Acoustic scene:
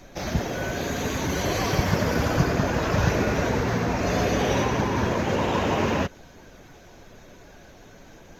street